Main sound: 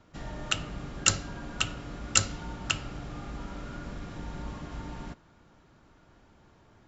valve